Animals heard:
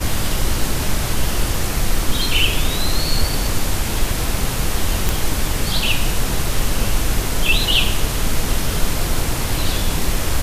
Blue-headed Vireo, Eastern Wood pewee, Red-eyed Vireo